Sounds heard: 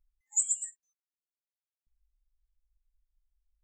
chirp and tweet, bird vocalization and bird call and bird song, bird, wild animals, animal